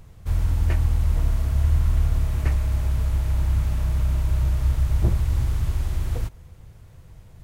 07.08.2011: eighth day of the ethnographic research about truck drivers culture. Kolding in Denmark (in the middle of field). Fruit farm near of the motorway. the swoosh of the grass and wind. Recording made from the truck cab perspective. In the background loading redcurrant.